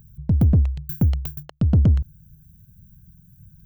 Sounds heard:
drum kit, percussion, musical instrument, music